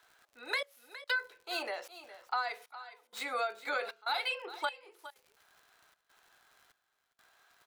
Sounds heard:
yell, shout, human voice